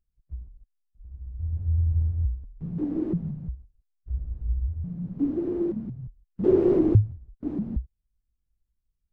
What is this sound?
atlas3q-1noise-16bit
Sonification of collision display data from the CERN Large Hadron Collider. Sonification done by loading an image from the ATLAS live display and processing with a Max/MSP/Jitter patch. This is the filtered noise channel of a three-channel rendering.
data, filtered, physics, hadron, sonification, collider, large, experiment, noise, proton, lhc, atlas